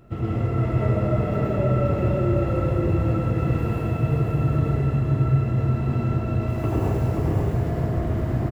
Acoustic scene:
subway